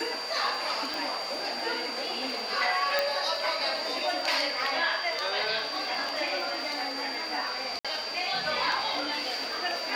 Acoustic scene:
restaurant